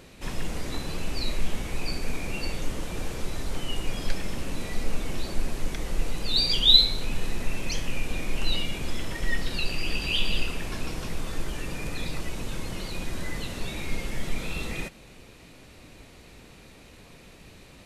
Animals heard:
Apapane